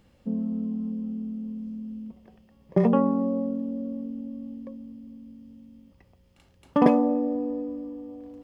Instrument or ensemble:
electric guitar